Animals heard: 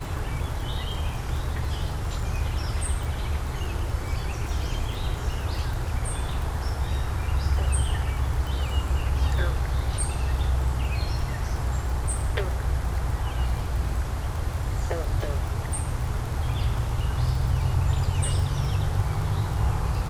Song Sparrow, unidentified bird